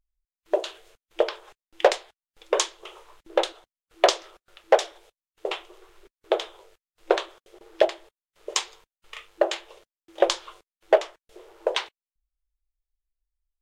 Streety«s sister footsteps
high-heels, sister, footsteps, environmental-sounds-research, denoised, streety